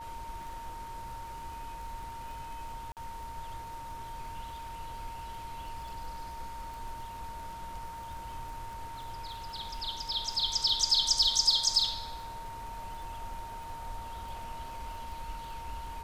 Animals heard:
Black-throated Blue Warbler, Carolina Wren, Ovenbird, Red-breasted Nuthatch